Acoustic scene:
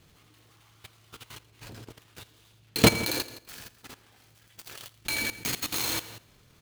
kitchen